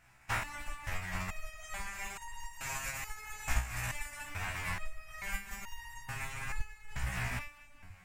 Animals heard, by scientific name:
Chorthippus biguttulus